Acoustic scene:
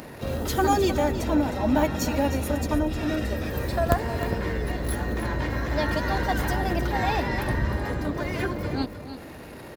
car